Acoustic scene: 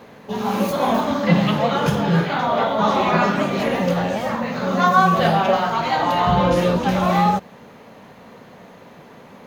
crowded indoor